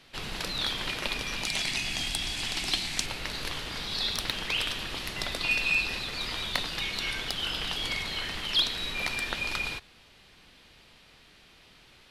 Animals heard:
Hawaii Akepa, Iiwi